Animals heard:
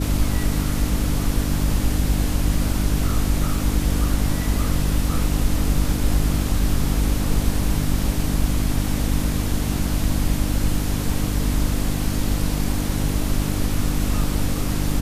American Crow